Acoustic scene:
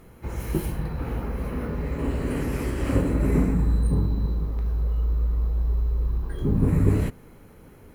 elevator